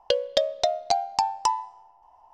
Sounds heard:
marimba and xylophone, mallet percussion, percussion, musical instrument, music